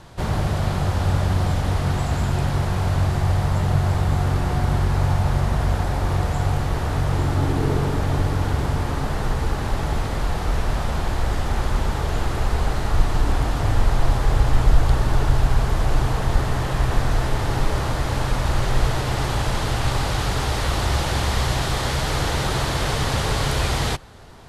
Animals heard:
Black-capped Chickadee